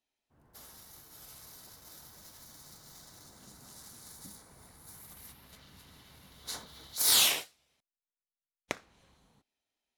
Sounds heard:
fireworks, explosion